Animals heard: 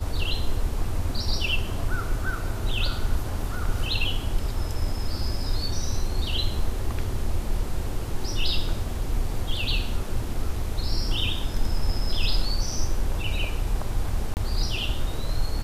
American Crow, Black-throated Green Warbler, Eastern Wood pewee, Red-eyed Vireo